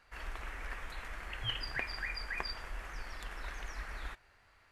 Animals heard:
Apapane, Warbling White-eye